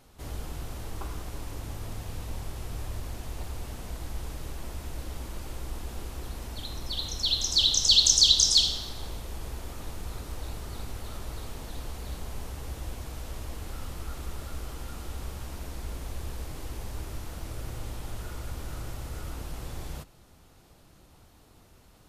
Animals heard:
American Crow, Ovenbird